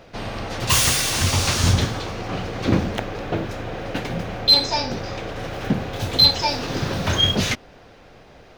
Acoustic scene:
bus